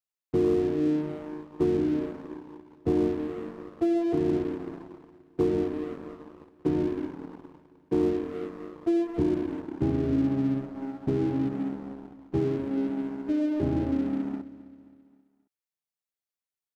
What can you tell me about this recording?
Piano (Resonance/Room)
A piano part completely played & synthesized by myself with the Poizone plugin. It got a large room, exciter and some stuff on it.
<95 Bpm